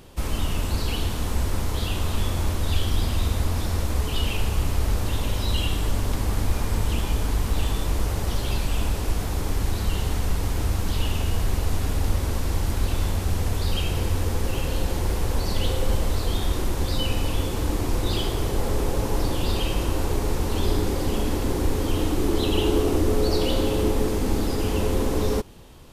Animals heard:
Red-eyed Vireo